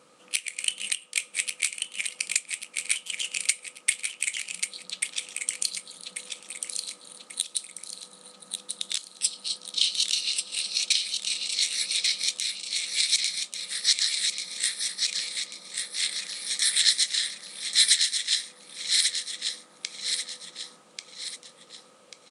sound4-2shells
This sound was created by two shells.
The one has got sharp textures, the other one smooth surface. I rub them together to make this sound.
Hope it'll be useful.
creative, rub, sea, shells, sound, two